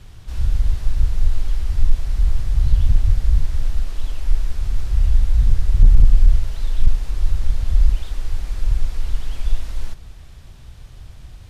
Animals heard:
Red-eyed Vireo